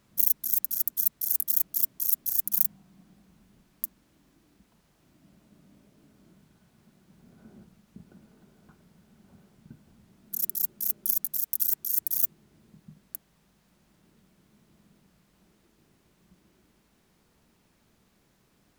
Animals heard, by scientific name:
Broughtonia domogledi